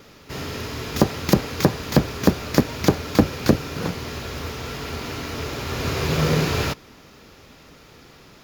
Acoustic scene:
kitchen